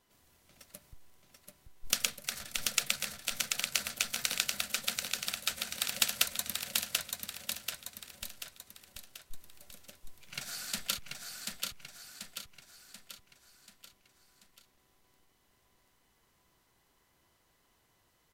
manual typewriter some end returns